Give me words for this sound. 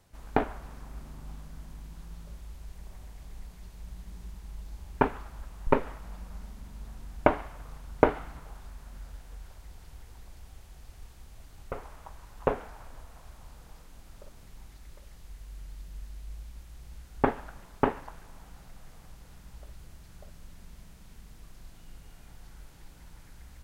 Gunfire in the distance 01
Recorded in the fields, close to my garden an almost quiet night. In this recording you can hear gunfire from the local fireing course, a couple of kilometers away. It's a clear day and not too windy, so the sound travels quite nice, as you can hear. There's also some noise in the background, from a farmer who's harvesting, some cars and a lot of birds.
This was recorded with a TSM PR1 portable digital recorder, with external stereo microphones. I haven't edited this soundclip on purpose. Noisereduction is doing harm to the gunshots, so i decided to leave it as it is.